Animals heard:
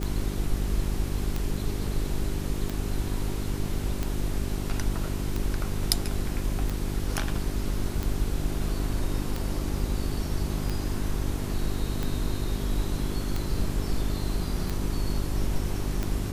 Red Crossbill, Winter Wren